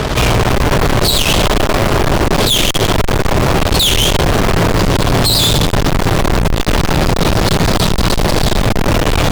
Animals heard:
Black-throated Green Warbler, Blue-headed Vireo, Ovenbird, Red-eyed Vireo, Scarlet Tanager